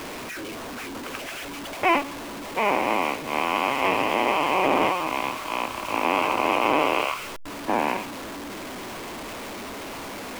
thunder fartings in a row
thunder, fart